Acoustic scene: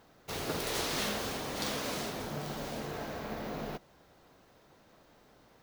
elevator